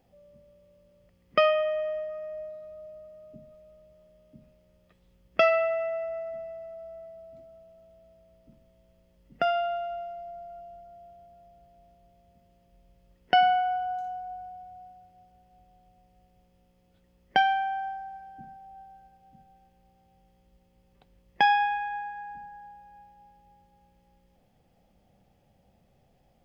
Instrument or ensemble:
electric guitar